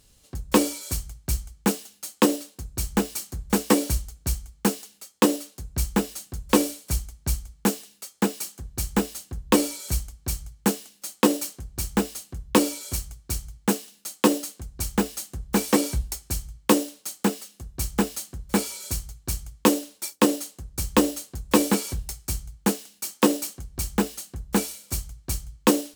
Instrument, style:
drum kit, funk